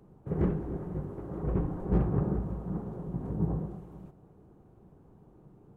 STE-036-nice thunder
Recording of a storm rumbling.